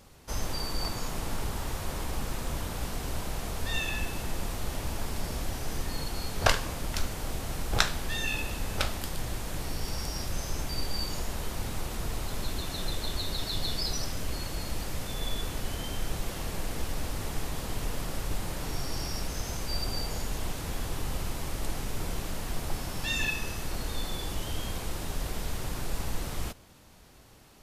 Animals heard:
Black-capped Chickadee, Black-throated Green Warbler, Blue Jay, Yellow-rumped Warbler